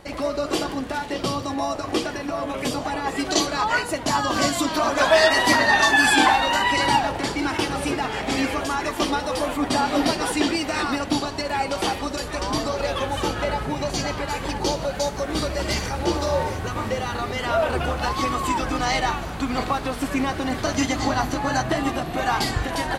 marcha de las putas y maracas 06 - ambiente general
Conversaciones de la gente se adornan con un rap subversivo.
marcha, silvestri, leonor, protest, street, gritos, protesta, crowd, rap, calle, santiago, chile, maracas, putas